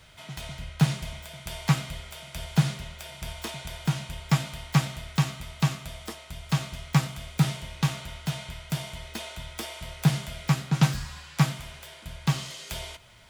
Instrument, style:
drum kit, rock